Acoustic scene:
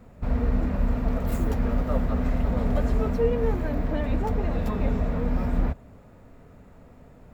bus